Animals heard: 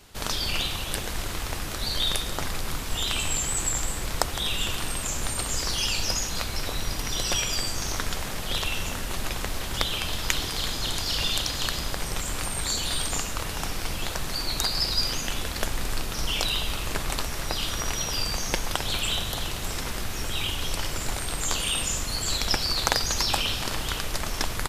Black-and-white Warbler, Black-throated Green Warbler, Blackburnian Warbler, Magnolia Warbler, Ovenbird, Red-eyed Vireo